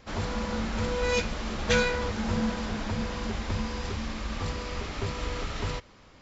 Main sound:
slide rail